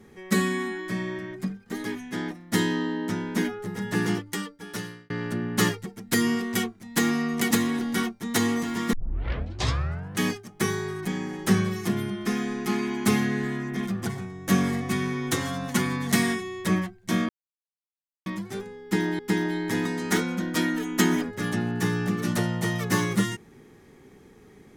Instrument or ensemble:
acoustic guitar